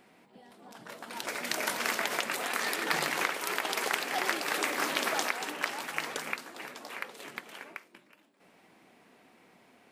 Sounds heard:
applause, human group actions